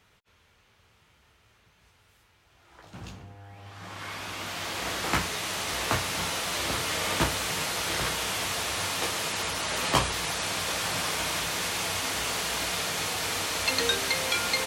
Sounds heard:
phone ringing, vacuum cleaner